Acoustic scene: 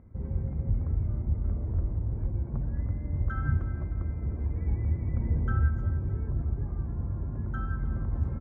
car